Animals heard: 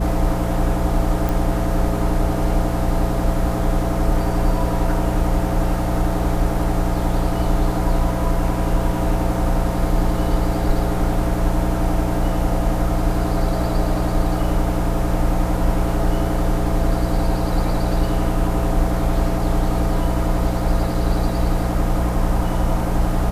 Black-throated Green Warbler, Common Yellowthroat, Pine Warbler